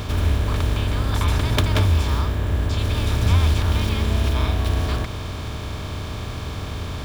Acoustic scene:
car